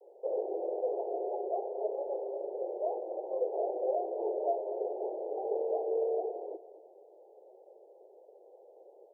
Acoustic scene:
bus